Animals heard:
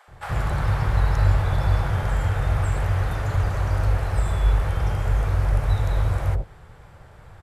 American Goldfinch, Black-capped Chickadee, Common Yellowthroat, Song Sparrow